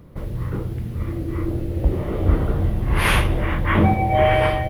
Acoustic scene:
elevator